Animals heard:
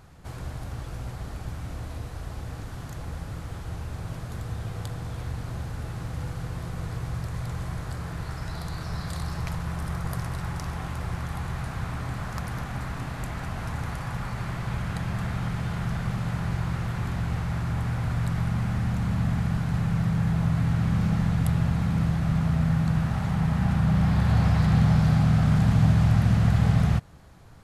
Common Yellowthroat